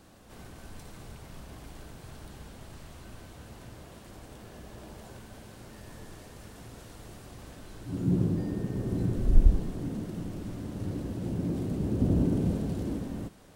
Frustration from lack of loud thunder recorded with laptop and USB microphone.
field-recording, rain, thunder, weather